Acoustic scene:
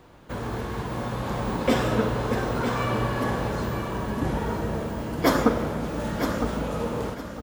cafe